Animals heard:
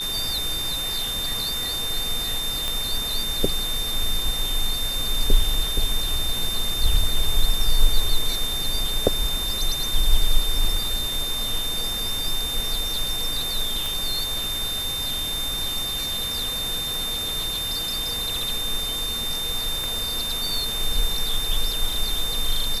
Eurasian Skylark, Hawaii Amakihi